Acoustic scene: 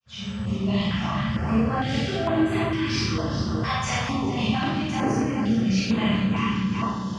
bus